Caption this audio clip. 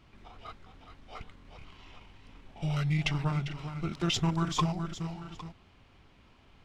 low pitch version of: what will I do, being tormented by a demon. Done with audiocity with echo by Rose queen of scream